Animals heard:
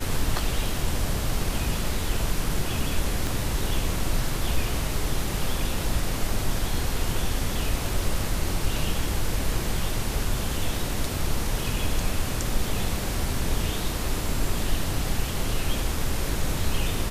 Red-eyed Vireo